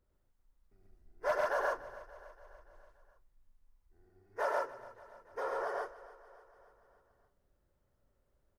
Barking Dog 2
Barking, Hound, Bark, Field-Recording, Dog, Night